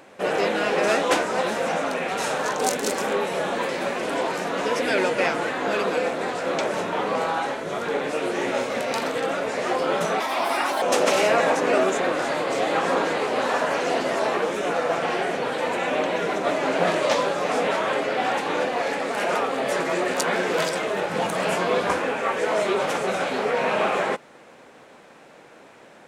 lively bar ambiance, noise of glasses, conversations in Spanish. Olympus LS10 recorder. Cerveceria Santa Barbara, Madrid